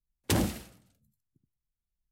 Angrily slamming a door shut
I mixed in a few different doors from my house in order to get a thicker, richer sound. Enjoy!
Recorded for the visual novel, "The Pizza Delivery Boy Who Saved the World".
angrily, angry, close, closing, door, mad, shut, slam, slamming